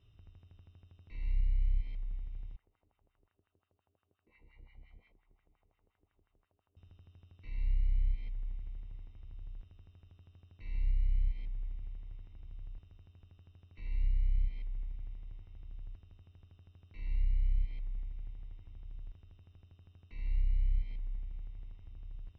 Alarm sound 15
A futuristic alarm sound